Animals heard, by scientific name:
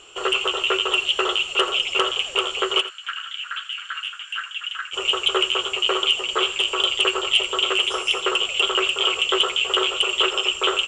Boana faber, Dendropsophus minutus, Elachistocleis bicolor, Sphaenorhynchus surdus